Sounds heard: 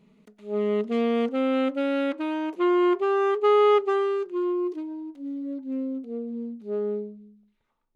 wind instrument and woodwind instrument, musical instrument, music